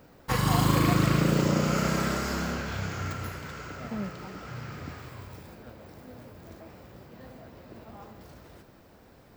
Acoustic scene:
street